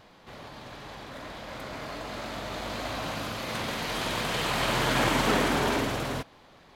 BG SaSc Truck Trailer Passes Speed Pass Passing Berlin
Truck Trailer Passes Speed Pass Passing Berlin.
Berlin, Pass, Passes, Passing, Speed, Trailer, Truck